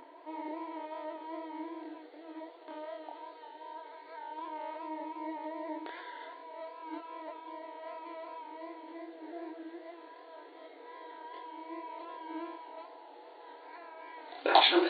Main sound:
mosquito